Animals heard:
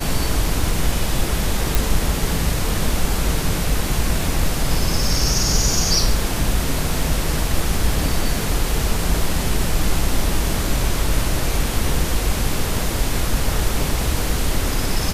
Black-throated Green Warbler, Northern Parula